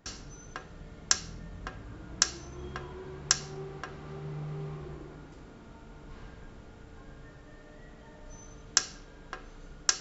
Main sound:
valve